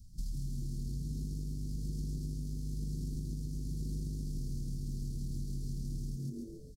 Diesel In Trouble
A simulation of a diesel engine with a faulty governor.
engine, searching, four-stroke, diesel-engine, faulty, diesel, faulty-governor